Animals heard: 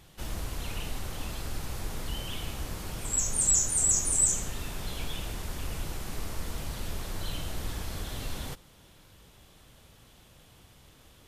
Blackburnian Warbler, Red-eyed Vireo